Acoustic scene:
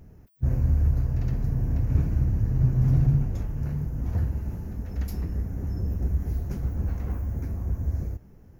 bus